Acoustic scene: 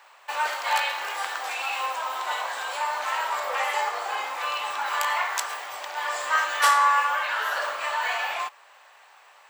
cafe